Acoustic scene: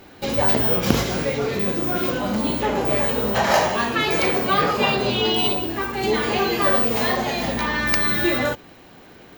cafe